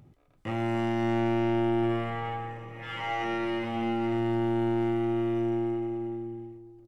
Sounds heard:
bowed string instrument, musical instrument, music